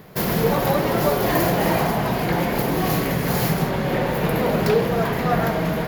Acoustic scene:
subway station